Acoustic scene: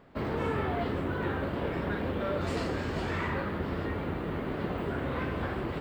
residential area